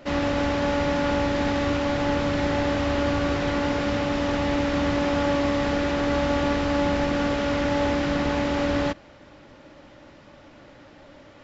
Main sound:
fan